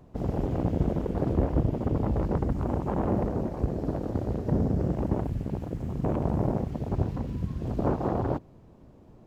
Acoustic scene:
park